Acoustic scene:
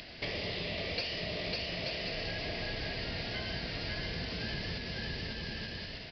subway